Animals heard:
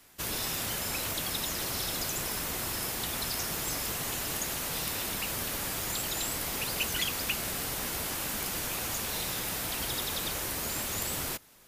Common Bulbul